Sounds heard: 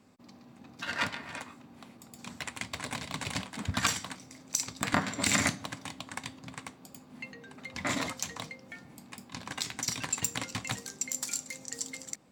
keyboard typing, keychain, phone ringing